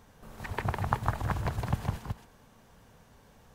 Bird-wings
I needed to make the sound of some birds flying away for a film I did Foley for, and I had read somewhere that leather gloves being flapped sounded a lot like birds flying, so I tried it out and it worked rather well :-) I was pleased :-)
Part of the filmmakers Archive by Dane S Casperson
~Dane Casperson
flutter, wings, flying, beating-wings, flapping, flapping-wings, avians, birds